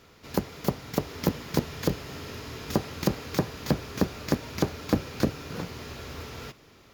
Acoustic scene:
kitchen